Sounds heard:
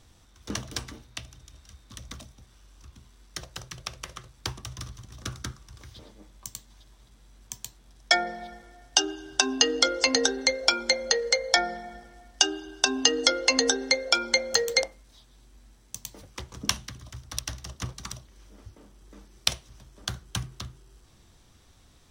keyboard typing, phone ringing